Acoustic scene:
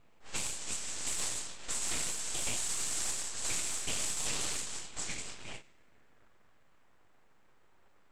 restroom